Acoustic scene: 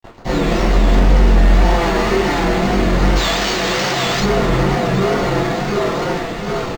elevator